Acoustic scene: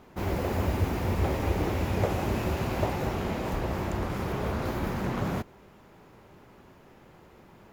subway station